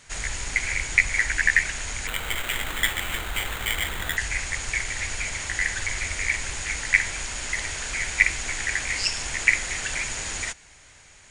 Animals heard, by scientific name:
Dendropsophus minutus, Leptodactylus podicipinus, Pithecopus azureus